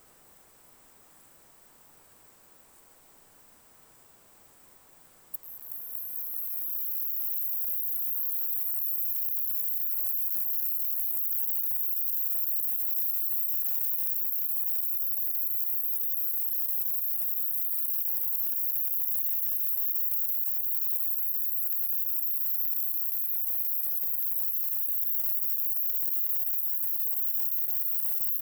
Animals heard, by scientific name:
Pycnogaster jugicola